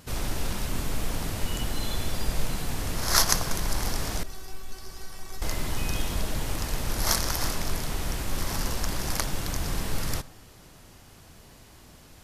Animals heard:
Hermit Thrush